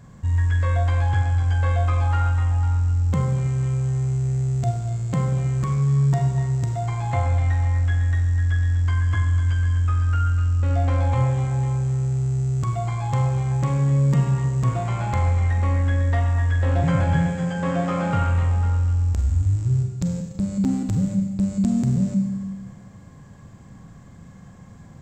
The Pact Full Version
dramatic and minimalist theme with psychadelic salsa piano and some kind of sub dub bass
You can use the full version, just a piece of it or mix it up with 8 bar loopable chunks.
video, bass, retro, salsa, sub, music, loop, pact, dub, game, piano, drama, synth, circus, electro, promise, danger, psychadelic, theme, phantom, loopable, dramatic